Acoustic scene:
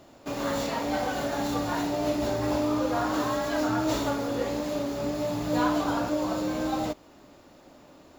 cafe